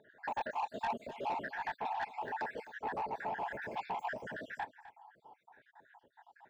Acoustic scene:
cafe